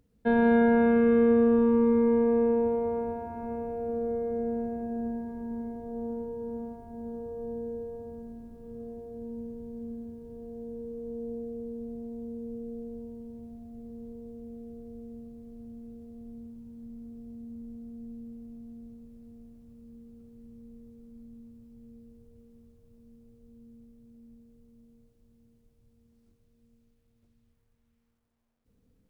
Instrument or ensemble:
grand piano